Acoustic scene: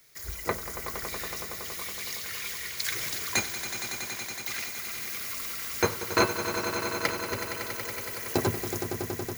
kitchen